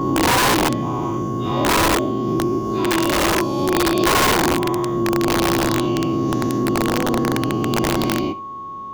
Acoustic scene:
bus